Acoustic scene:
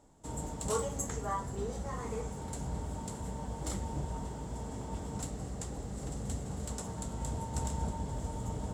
subway